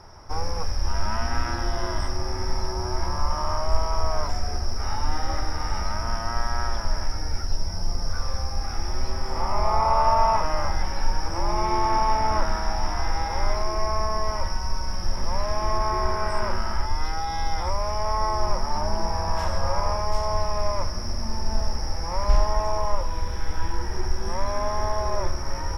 Mournful cows mooing in the night. These are my neighbor's pasture-raised cattle and they have a pretty good life but about this time every year he has to wean the calves. He separates the calves from their mothers. They are on opposite sides of a fence. The fence is a single electric wire. The mothers and their calves are inches from each other but not in the same field. It makes me so sad to hear them in such distress but they seem to get over it in a few days.